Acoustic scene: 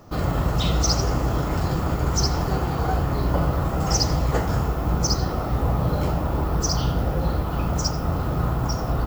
residential area